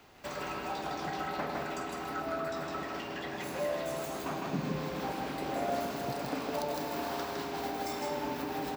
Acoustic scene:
restroom